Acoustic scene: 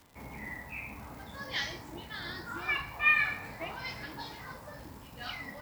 park